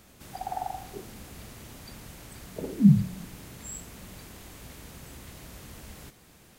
Frozen lake making sounds as it's freezing, some birds (woodpecker and something else) and a dog can be heard.